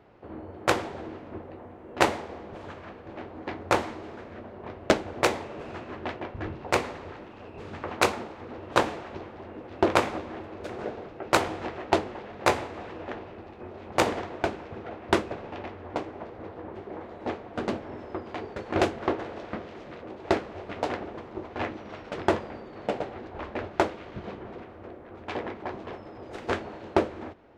New Year's Eve Fireworks 2013/2014
This soundscape was recorded at 00:04 on wednesday the first january 2014 at Lüneburg (Lower Saxony, Germany). There are strong reflections due to the urban recording position, especially the brick houses nearby. The weather conditions were as follows:
Temperature: about 4°C
Wind speed: about 3.3 m/s
Relative humidity: about 75%
Amount of precipitation: about 0.25 l/m^2
It was recorded with Zoom H6 and it's XY microphone and Sound Forge Pro was used for slight editing (No manipulation of the sound material like compression etc).
noise, cracker, ambiance, banger, bunger, atmosphere, boom, field-recording, lueneburg, new-years-eve, firecrackers, atmos, ambience, rocket, ambient, soundscape, germany, explosion, 2013, explosive, firework, rockets, fireworks, bang, new-year, noise-maker, firecracker